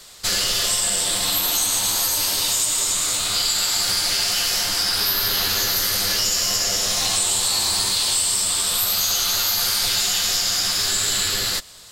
cine background3
made with vst instruments
mood, music, trailer, scary, movie, drone, suspense, film, space, thrill, atmosphere, pad, hollywood, horror, ambient, background-sound, drama, background, cinematic, dramatic, dark, thiller, sci-fi, ambience, deep, soundscape, spooky